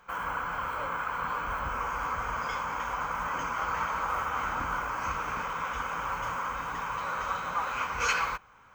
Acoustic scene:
park